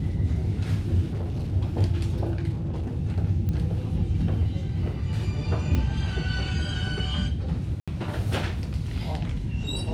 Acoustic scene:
subway